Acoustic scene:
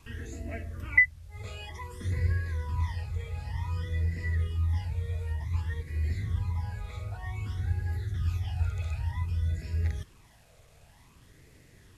car